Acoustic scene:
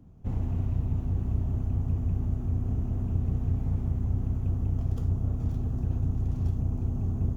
bus